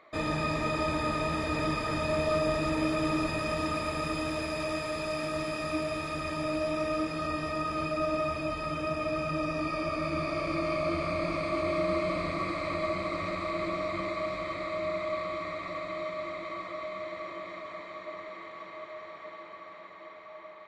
demons-and-angels
Created using Ohmicide feedback generation and ValhallaShimmer reverb